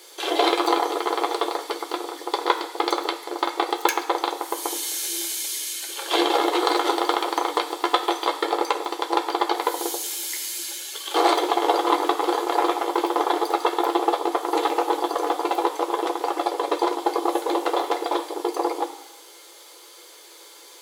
Coffee Percolating Figuried
Was making some coffee this morning and decided to just shoot some audio of it with my tascam and shotgun mic. Enjoy :)